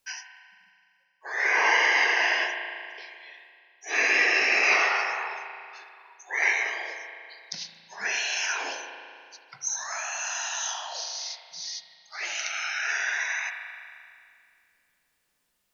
Xenomorph noises two
Alien, creepy, weird